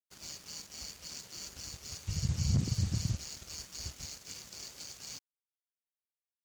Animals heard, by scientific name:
Cicada orni